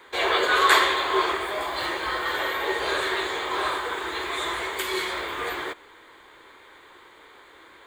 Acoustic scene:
crowded indoor